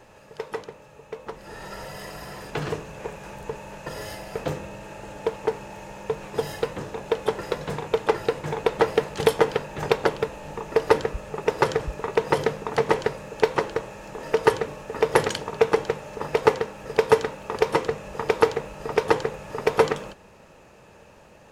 Using a spring hammer in a smithy.
metal, Roland, spring